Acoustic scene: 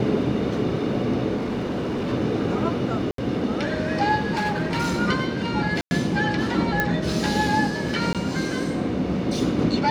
subway